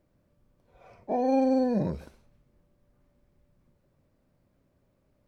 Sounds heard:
dog, domestic animals and pets, animal